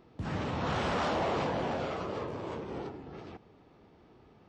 mim-23 hawk missile launch 1
Specific details can be red in the metadata of the file.
rocket, attack, military, launch, fight, start, army, missile, agression, woosh, war